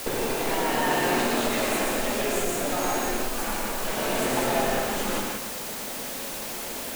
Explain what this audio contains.
Walking around and out of busy exhibition in Tate Britain
Footsteps, Art, Gallery, Museum, Ambience